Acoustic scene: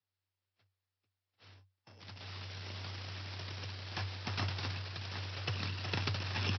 kitchen